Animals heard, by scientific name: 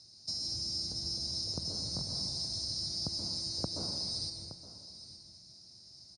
Neocicada hieroglyphica